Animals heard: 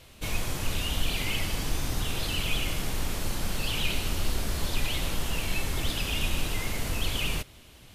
Eastern Wood pewee, Red-eyed Vireo, Wood Thrush